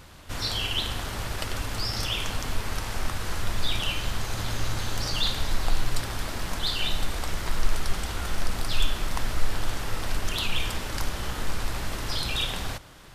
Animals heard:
Black-and-white Warbler, Ovenbird, Red-eyed Vireo